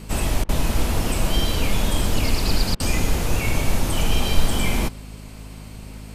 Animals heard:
American Robin, Black-throated Blue Warbler, Blue Jay